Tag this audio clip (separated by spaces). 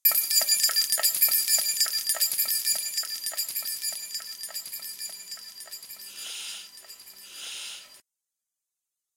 keys effect hi ringing